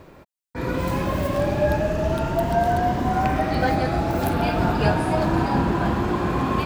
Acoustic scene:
subway